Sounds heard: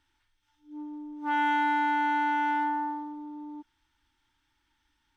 wind instrument and woodwind instrument, musical instrument, music